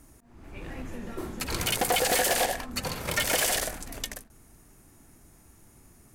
This is a recording of someone dispensing ice from the fountain drink machine at the Coho. I recorded this with a Roland Edirol.